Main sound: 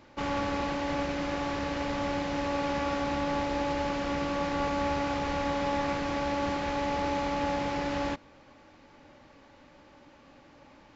fan